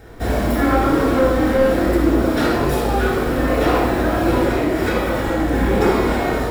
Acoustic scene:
restaurant